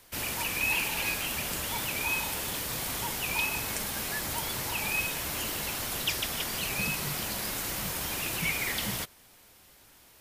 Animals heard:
Blue-naped Mousebird